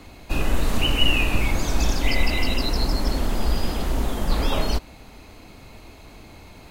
birds are singing 016
Singing birds in the spring forest.
birds, birdsong, forest, nature, singing, spring